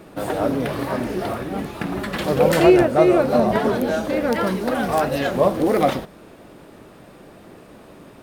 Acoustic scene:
crowded indoor